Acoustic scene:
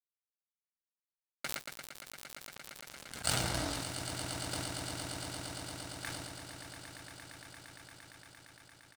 restaurant